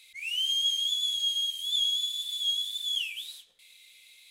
Long Whistle #2
Another one long powerfull male whistle.
("Solovei The Brigand")
environmental-sounds-research, male, people, whistling